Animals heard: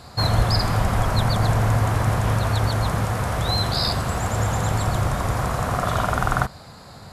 American Goldfinch, Eastern Phoebe